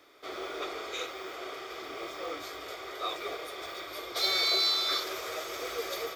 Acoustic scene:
bus